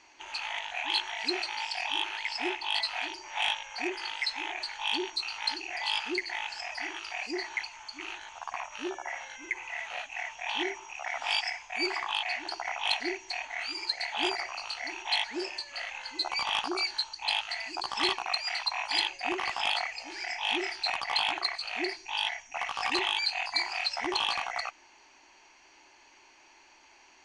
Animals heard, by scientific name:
Boana raniceps, Dendropsophus minutus, Dendropsophus nanus, Leptodactylus fuscus, Leptodactylus labyrinthicus, Physalaemus albonotatus, Pithecopus azureus, Scinax fuscovarius